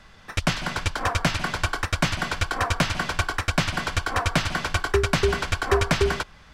Percussion from my latest trance track